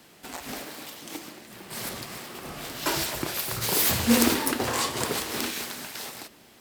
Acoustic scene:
elevator